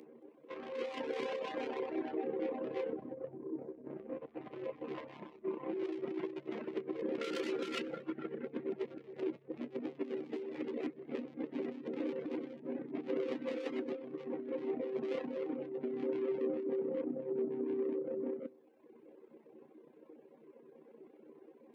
Distorted drone on C with rich overtones created in Reaktor 5 processed with iZotope's Trash. Watch you ears and speakers!